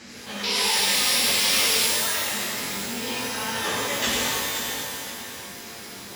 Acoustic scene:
cafe